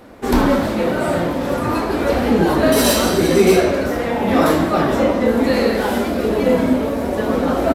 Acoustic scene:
crowded indoor